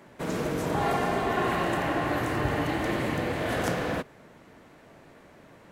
Train Station
Zoom H2N recording of Union station in Winnipeg, Manitoba, Canada.